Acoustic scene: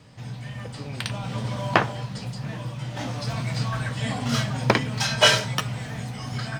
restaurant